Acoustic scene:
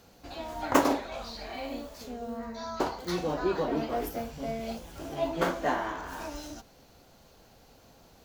crowded indoor